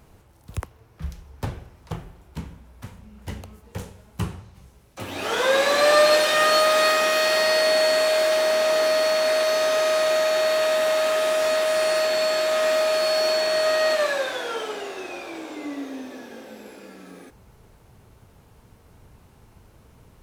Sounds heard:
footsteps, vacuum cleaner